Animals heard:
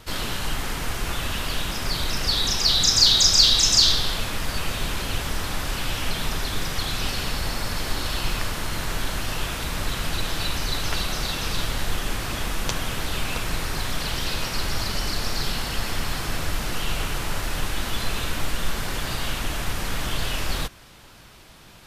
Ovenbird, Pine Warbler, Red-eyed Vireo